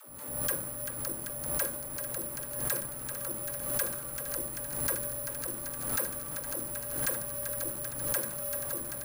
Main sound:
valve